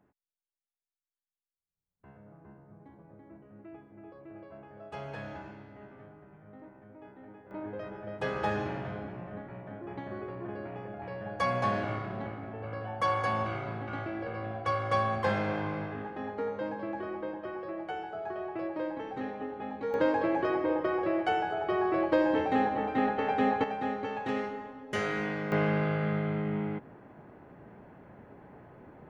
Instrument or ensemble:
solo piano